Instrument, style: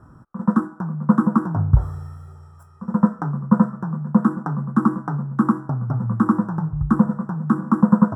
drum kit, soul